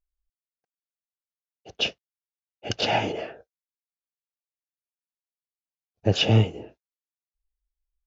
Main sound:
sneeze